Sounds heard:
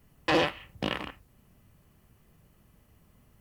fart